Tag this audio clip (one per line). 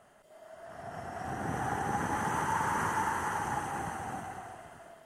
Wind
blowing
cyclone
scary
thriller